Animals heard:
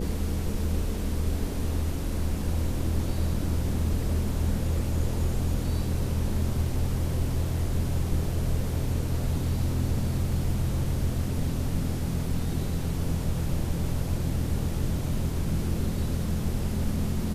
Black-and-white Warbler, Hermit Thrush